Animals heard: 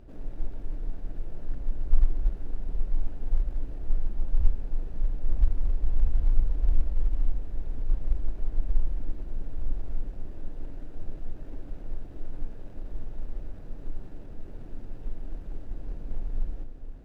American Pipit